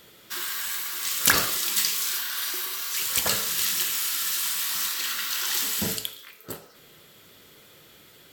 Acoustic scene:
restroom